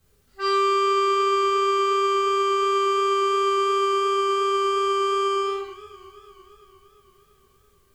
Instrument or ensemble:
accordion